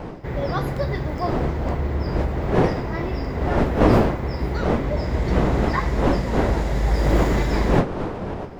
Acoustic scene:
residential area